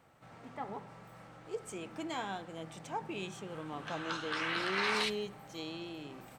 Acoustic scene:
cafe